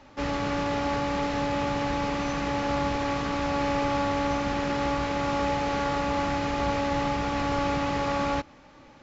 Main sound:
fan